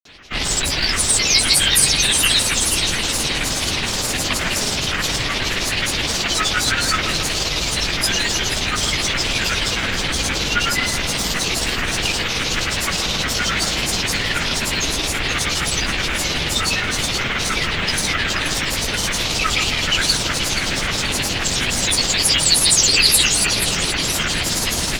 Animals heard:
Green Jay, Slate-throated Redstart, Yellow-backed Oriole